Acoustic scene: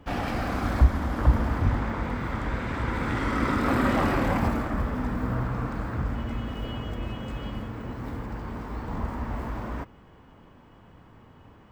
street